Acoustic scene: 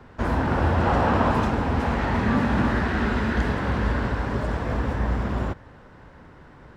residential area